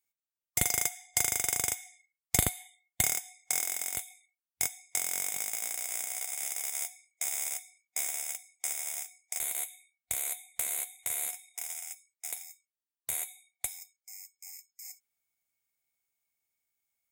Taser/High Voltage discharge in glass tube
after recording a video (high voltage sparks in chlorine gas) i decided to upload these sweet sounds here
Oh and the video FAILED, on color change occurred
arc, electric, electricity, high-voltage, ozone, plasma, shock, spark, taser, zap